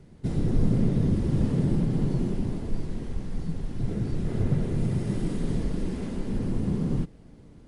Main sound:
waves